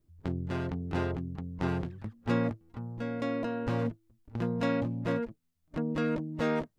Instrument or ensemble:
acoustic guitar